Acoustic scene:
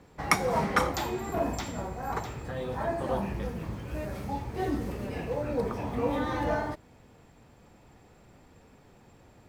restaurant